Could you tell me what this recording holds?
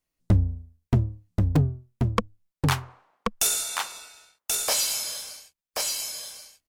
909 drum kit emulation